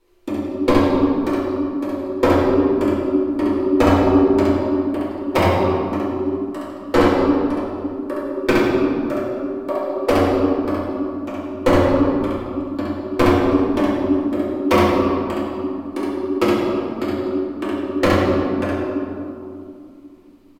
Drums percussions
Drums recorded with a Zoomrecorder.